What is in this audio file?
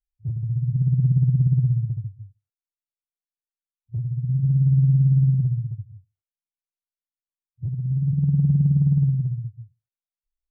A sound for a large herbivorous creature (some kind of dinosaur) that dwells in grasslands, for Thrive the game. Made from scratch using Harmor, Vocodex, and some other plugins from Fl Studio 10.
It has some reverb, resonance, vibrato and tremolo for more realism.